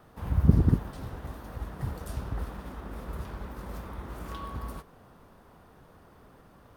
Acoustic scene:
residential area